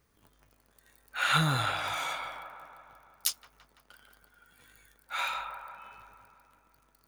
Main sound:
sigh